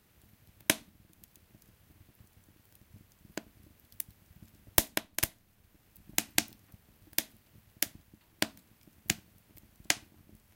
1950s Rapid No 20 woodstove
Pine and juniper fire in 1950s "Rapid No. 20" kitchen woodstove.
woodstove, flame, cast-iron, pine, fire, juniper, crackle, fireplace, sparks, burning, burn, flames, field-recording, crackling